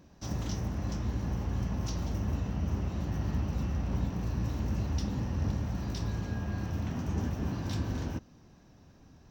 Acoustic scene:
bus